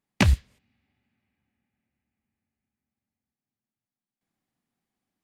PUNCH-BOXING-04
06.22.16: A punch created from the sound of a leather glove being whipped, processed alongside a thickly-layered kick drum.
land, bass-drum, kick-drum, object, thump, hitting, slap, impact, low, kickdrum, hit, foley, metal, fat, tap, fall, boosh, bang, percussion, big, cinematic, thud, wood, dud, drop, punch, bass, kick, boom